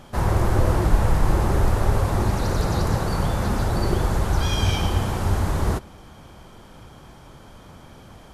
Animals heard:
American Goldfinch, Blue Jay